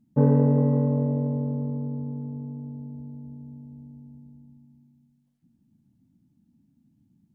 A large metal pot suspended by a string is hit on the bottom with a dampened mallet, producing a resonant tone with a slight buzzy quality. (Recorded with a stereo pair of AKG C414 XLII microphones)
clang, gong, hit, impact, metal, metallic, percussion, pot, steel